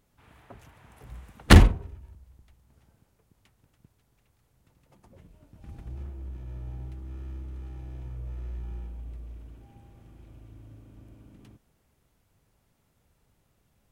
4civic trunk
Stereo, H4N
In a small sedan, cloth seats, in a parking lot by the highway. Engine starting in a Honda Civic from inside the cloth-lined trunk.